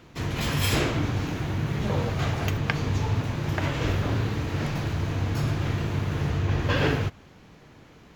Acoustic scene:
restaurant